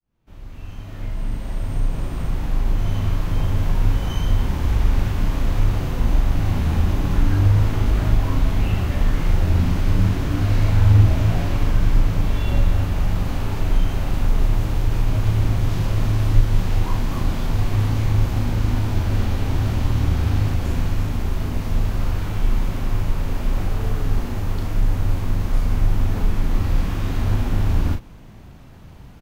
room tone small noisy distant traffic through partially open window resonate in plaster box room Kampala, Uganda, Africa 2016
Uganda, room, traffic, small, noisy, distant, Africa, tone